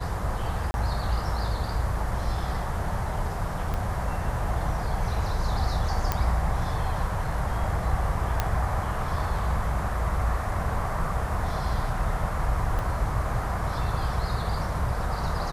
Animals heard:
Common Yellowthroat, Gray Catbird, Yellow Warbler